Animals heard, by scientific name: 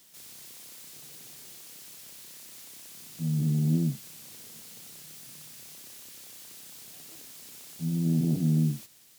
Callicrania ramburii